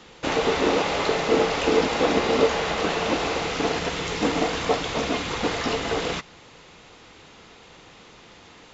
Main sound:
pump